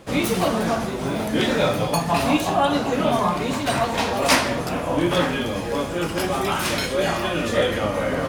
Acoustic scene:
crowded indoor